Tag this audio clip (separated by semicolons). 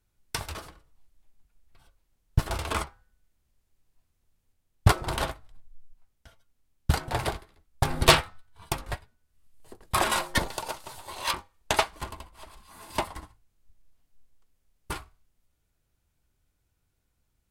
aluminum; clang; clank; drop; hit; impact; metal; metallic; plate